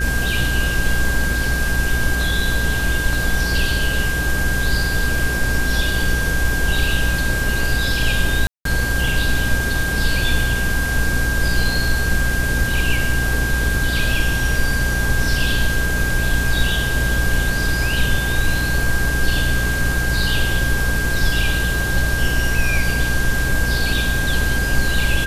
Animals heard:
Black-throated Green Warbler, Eastern Wood pewee, Great Crested Flycatcher, Red-eyed Vireo